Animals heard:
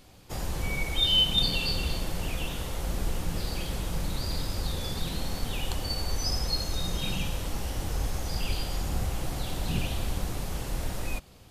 Black-throated Green Warbler, Eastern Wood pewee, Hermit Thrush, Red-eyed Vireo